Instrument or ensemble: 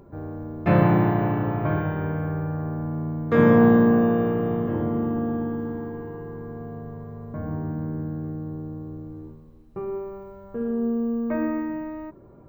solo piano